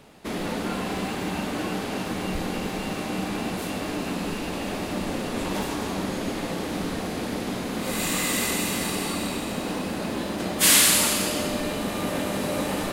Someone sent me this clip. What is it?
Recording of a Renfe train arriving, loading passengers and leaving the Arc De Triomf station in Barcelona, Spain. Recorded with a zoom H4n. PA annoucements in Catalan at the end of the clip. some small footsteps inside the train station. Recorded on a Sunday morning.